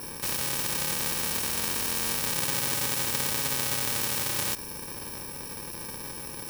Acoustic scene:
street